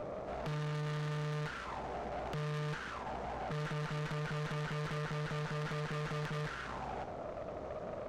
Hard FX recording of an iPhone vibrating on a blanket